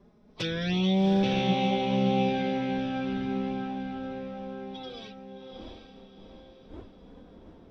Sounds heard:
guitar, plucked string instrument, musical instrument, music